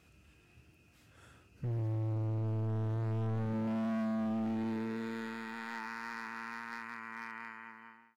Deep Humming Noise
Me humming in a deep tone.